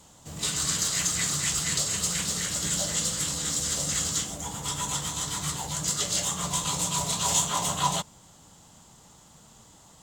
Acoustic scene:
restroom